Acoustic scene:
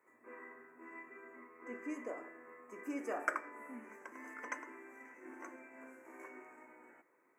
cafe